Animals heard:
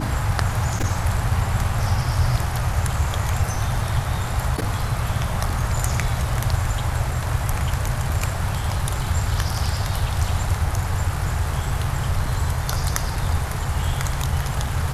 Black-capped Chickadee, Veery